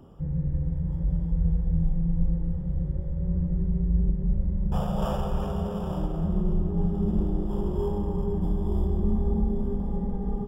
Tangible Darkness
This is the sound that I imagine would be heard when one opens a door into nothingness. Think H.P. Lovecraft.
ambient, distant, dreamlike, eerie, Halloween, haunted, horror, spooky, strange, uneasy